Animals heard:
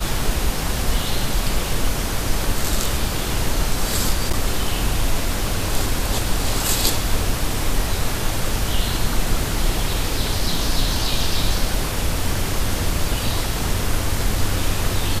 Ovenbird